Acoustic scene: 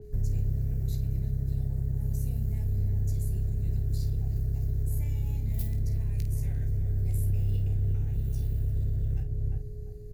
car